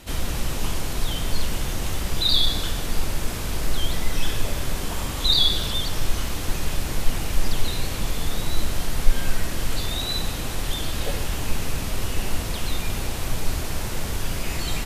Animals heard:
Blue-headed Vireo, Cedar Waxwing, Eastern Wood pewee, Red-eyed Vireo